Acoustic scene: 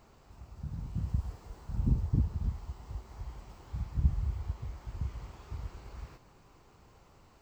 residential area